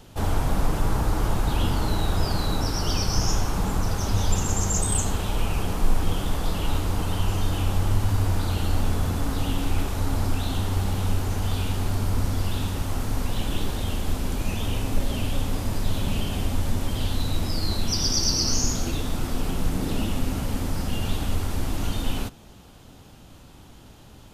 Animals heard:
Black-throated Blue Warbler, Blackburnian Warbler, Red-eyed Vireo, Scarlet Tanager